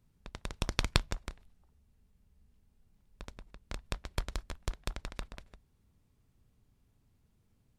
monkey running paws 1
Foley SFX produced by my me and the other members of my foley class for the jungle car chase segment of the fourth Indiana Jones film.
monkey, paws, running